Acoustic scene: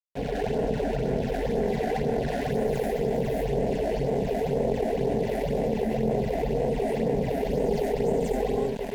subway